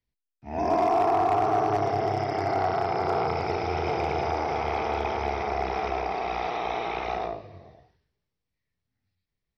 Beast roar
The sound of a very, very upset thing. Made by slowing down my own voice in Audacity, and doubling it up to make it sound demonic.